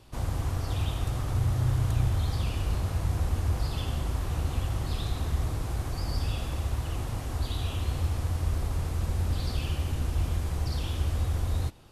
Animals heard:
Red-eyed Vireo